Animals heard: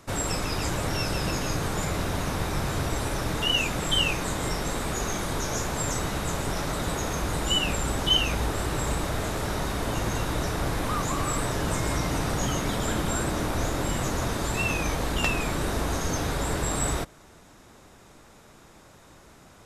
Golden-faced Tyrannulet, Steely-vented Hummingbird